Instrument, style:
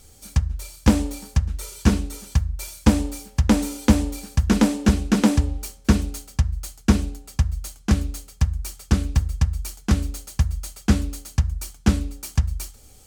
drum kit, dance